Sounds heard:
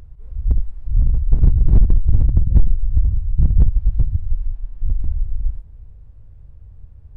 wind